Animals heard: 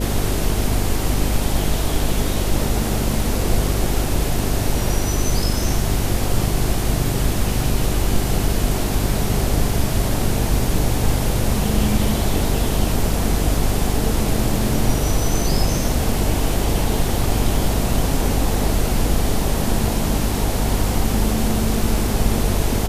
Black-throated Green Warbler, Purple Finch